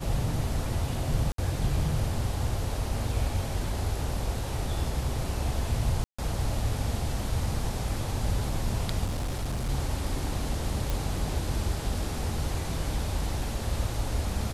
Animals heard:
unidentified bird